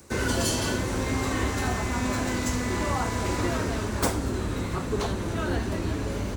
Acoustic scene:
cafe